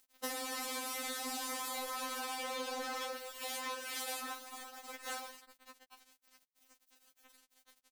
gravel sliding around 7
Foley SFX produced by my me and the other members of my foley class for the jungle car chase segment of the fourth Indiana Jones film.
gravel, sliding